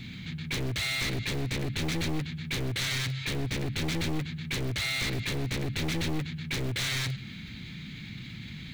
Short loopable crunchy guitar riff with added screechy bit. created in Samplitude, alas I have no real guitar!